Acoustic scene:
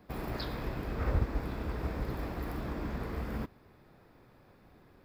residential area